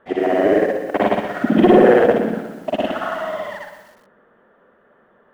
andrea bonin02
changer le tempo (46%), égalisation, phaser (4), wahwa, tempo
typologie: itération variée
morphologie: son complexe, groupe nodal, variation scalaire
grain de frottement, rugueux
allure vivante